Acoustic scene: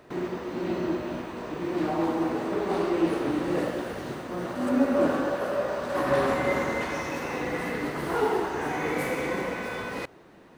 subway station